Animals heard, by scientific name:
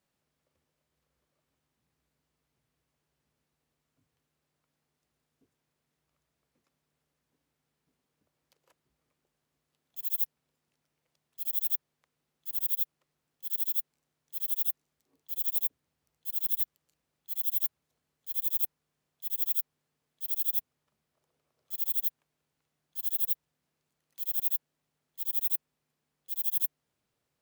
Platycleis intermedia